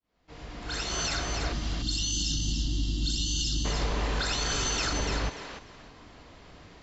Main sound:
slide rail